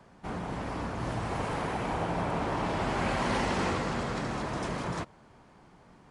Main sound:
motorcycle